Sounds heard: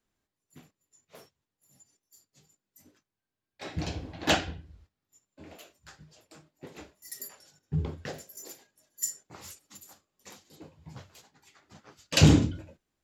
door open close, keychain